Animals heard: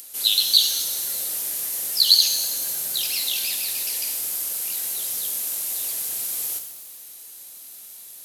Eurasian Skylark, Hawaii Amakihi